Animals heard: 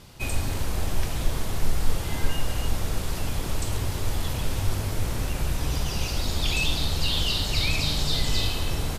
Chestnut-sided Warbler, Ovenbird, Scarlet Tanager, Wood Thrush